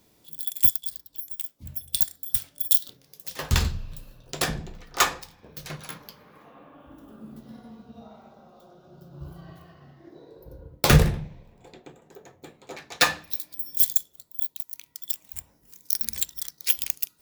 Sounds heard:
door open close, keychain